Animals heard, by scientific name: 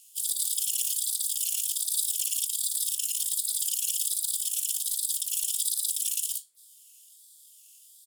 Calliphona koenigi